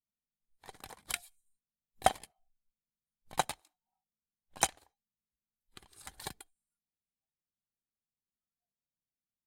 Dropping pencils into a soda can (with the top cut off)
Recorded with tascan DR40 (if anyone actually cares about that stuff)
can, drop, soda, aluminum, pencil